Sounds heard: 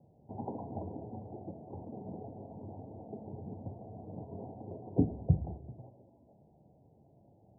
running water